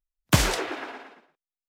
Shot,scifi,powerdown
Scifi gun shot. Great for films and games.